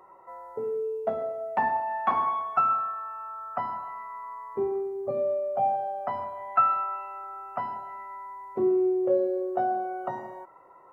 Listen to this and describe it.
Piano loops 005 octave up long loop 120 bpm
samples, simple